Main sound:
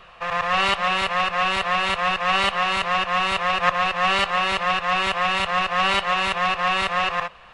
siren